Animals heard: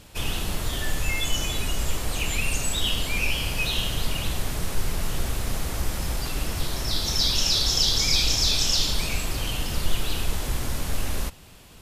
Blackburnian Warbler, Hermit Thrush, Ovenbird, Red-eyed Vireo, Scarlet Tanager